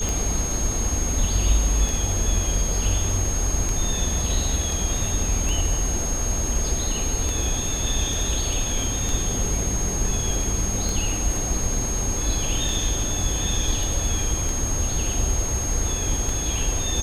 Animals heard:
Blue Jay, Red-eyed Vireo